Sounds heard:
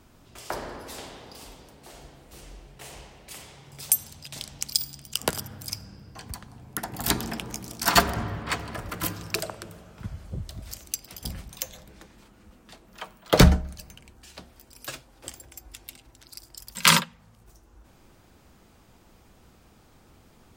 door open close, footsteps, keychain